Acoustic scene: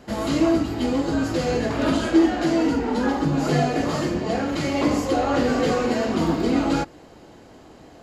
cafe